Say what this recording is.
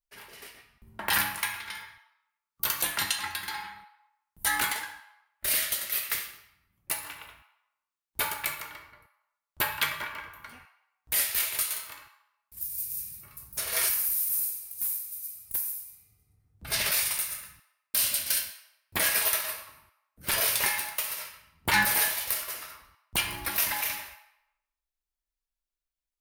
Bike Crash MEDLEY
Made for a bike crash by dropping various metal tools on asphalt
bike, iron, dropped, percussion, ting, clang, impact, crash, mechanical, metal, metallic, bicycle, accident, dropping